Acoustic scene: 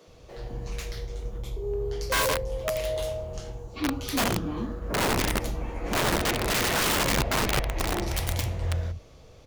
elevator